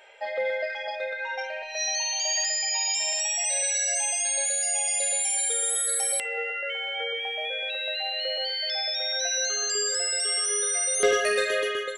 ARP B - var 2
ARPS B - I took a self created Bell sound from Native Instruments FM8 VSTi within Cubase 5, made a little arpeggio-like sound for it, and mangled the sound through the Quad Frohmage effect resulting in 8 different flavours (1 till 8). 8 bar loop with an added 9th bar for the tail at 4/4 120 BPM. Enjoy!
sequence, 120bpm, arpeggio, melodic, bell